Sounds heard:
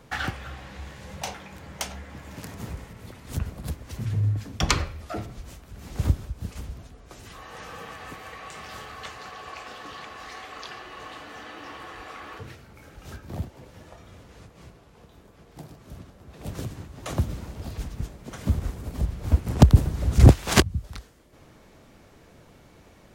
door open close, footsteps, light switch, running water, toilet flushing